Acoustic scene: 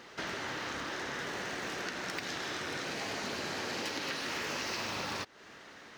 residential area